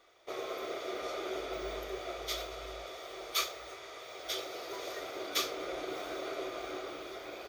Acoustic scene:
bus